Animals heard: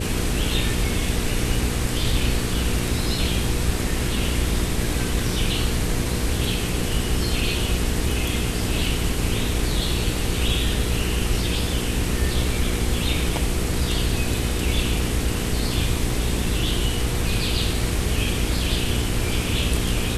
Red-eyed Vireo, Scarlet Tanager